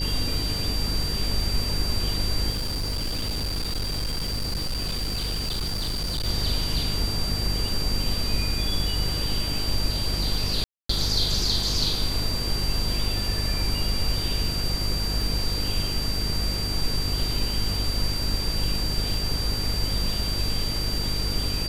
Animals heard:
Ovenbird, Red-eyed Vireo, Wood Thrush